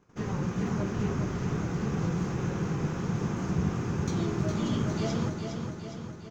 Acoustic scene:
subway